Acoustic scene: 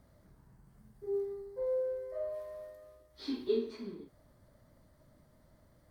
elevator